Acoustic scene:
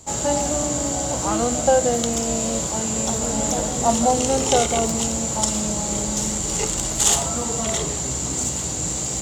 cafe